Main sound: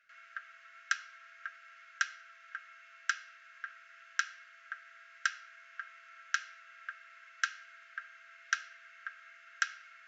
valve